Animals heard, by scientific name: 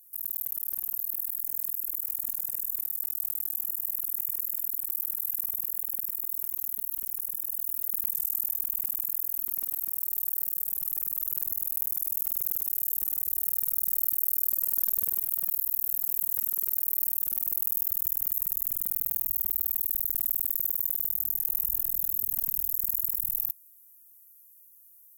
Polysarcus denticauda